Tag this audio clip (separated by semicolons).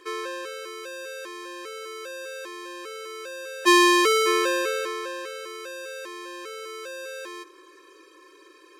alarm; alert; alerts; cell; cellphone; mojomills; phone; ring; ring-tone; ringtone